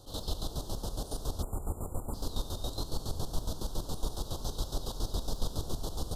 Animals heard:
Eastern Wood pewee, Mourning Warbler, Ovenbird